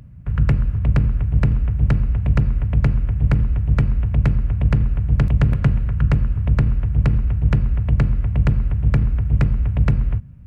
Experimental Kick Loops (6)
A collection of low end bass kick loops perfect for techno,experimental and rhythmic electronic music. Loop audio files.
dance, sound, groove, rhythm, end, loop, design, percussion-loop, groovy, 4, rhythmic, percs, drum-loop, drum, kick, beat, Low, bass, Techno, 120BPM, BARS, 2BARS